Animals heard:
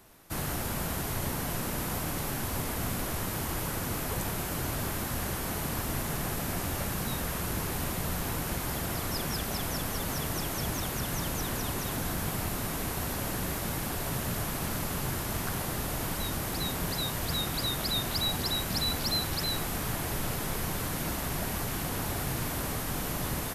American Pipit